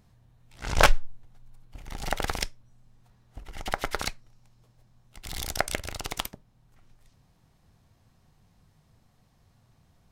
card flipping
Flipping a stack of 3" x 5" cards at various speeds. Recorded with a Neumann TLM 103.